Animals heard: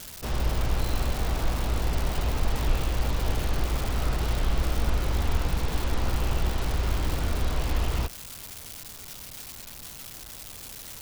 Winter Wren